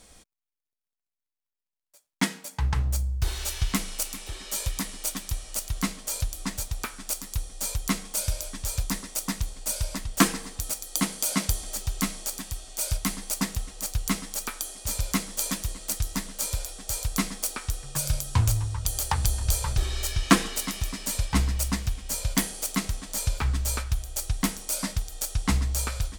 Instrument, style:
drum kit, jazz